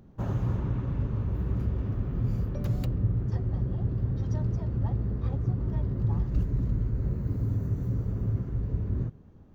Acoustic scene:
car